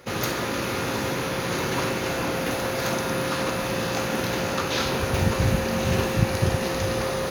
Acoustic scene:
residential area